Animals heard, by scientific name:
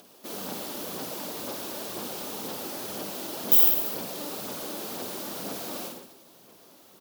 Isophya modestior